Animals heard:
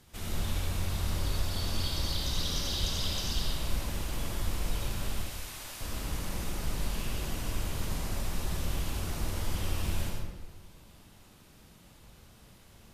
Black-throated Green Warbler, Ovenbird, Red-eyed Vireo